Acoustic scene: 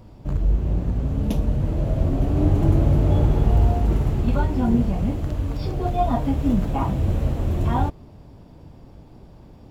bus